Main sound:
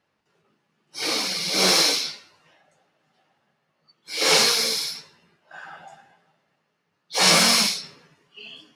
sniff